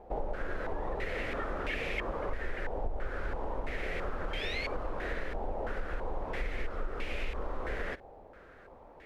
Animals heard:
Erckel's Francolin, Hawaii Amakihi